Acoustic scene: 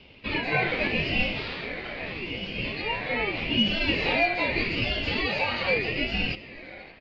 crowded indoor